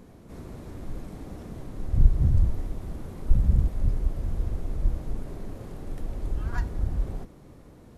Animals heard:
Canada Goose